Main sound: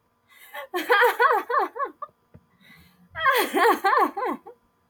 laughter